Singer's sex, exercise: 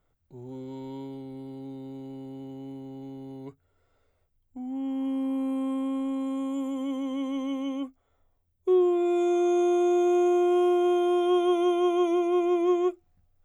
male, long tones